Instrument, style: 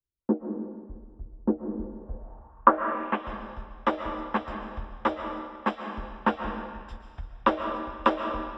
drum kit, rock